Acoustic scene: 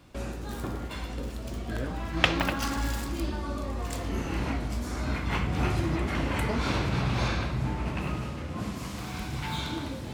restaurant